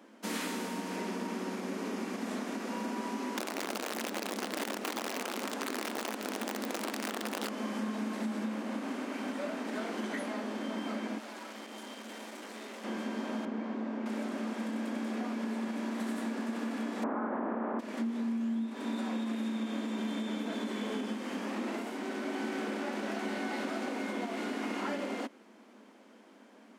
Sitting inside of a Gautrain Bus, South Africa
This was recorded on a bus with a moderate amount of people inside, periodically hopping on and off. Expect periods of slightly audible conversations.
ambiance, bus, drive, field-recording, night, OWI, people, road, stereo, vehicle, zoom-portable-audio-recorder